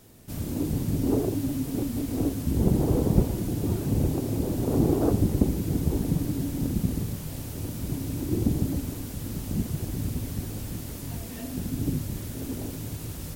Denver Sculpture On the War Trail
Contact mic recording of bronze sculpture “On the War Trail” by Alexander Phimister Proctor ca. 1920, now located in Civic Center Park in Denver, CO, USA. Recorded February 20, 2011 using a Sony PCM-D50 recorder with Schertler DYN-E-SET wired mic; mic placed near left rear hoof.
bronze, contact, contact-mic, contact-microphone, Denver, DYN-E-SET, field-recording, mic, normalized, PCM-D50, Phimister, Schertler, sculpture, Sony, wikiGong